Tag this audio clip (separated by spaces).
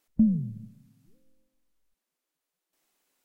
over computer game Fail